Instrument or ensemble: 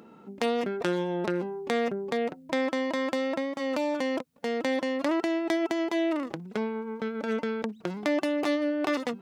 acoustic guitar